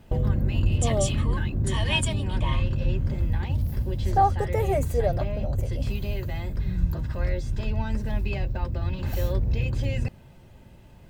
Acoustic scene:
car